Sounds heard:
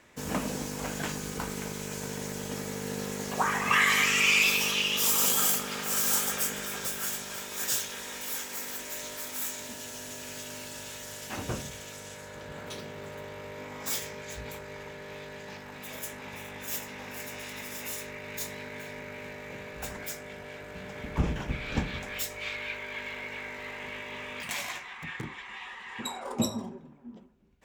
coffee machine, running water, window open close